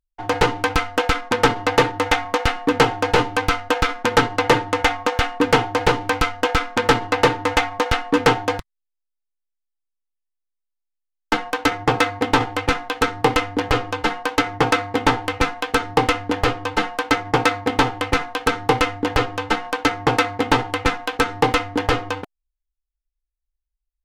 DHOL BEAT
Dhol Drum by Johnny Kalsi of The Dhol Foundation.
Enjoy!
Dhol, Drum